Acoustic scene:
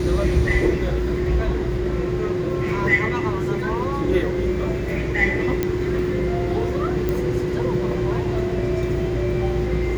subway